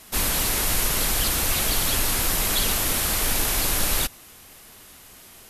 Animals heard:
House Finch